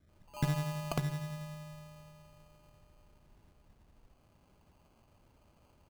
one-shot music box tone, recorded by ZOOM H2, separated and normalized
bell, box